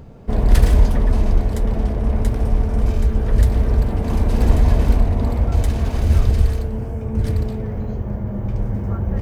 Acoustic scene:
bus